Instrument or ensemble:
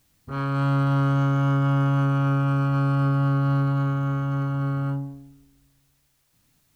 contrabass